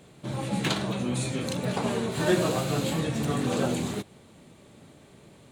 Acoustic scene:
restaurant